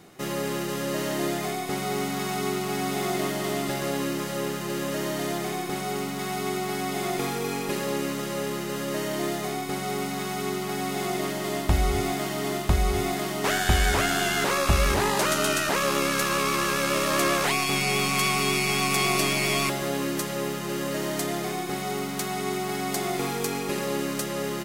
digital romance loop
"I tried to make a love song, and this came out instead." Created in LMMS. hi hat, kicker, cheap loop to repeat.
kicker, digital, dance, hip, hard, kick, beat, hop, drum, processed, bass, cool, loop